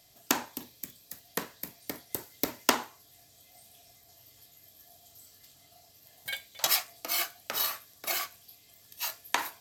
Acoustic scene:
kitchen